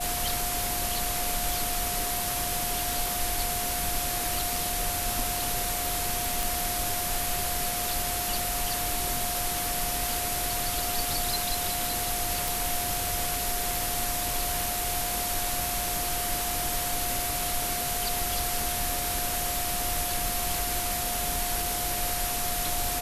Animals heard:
Hawaii Amakihi, House Finch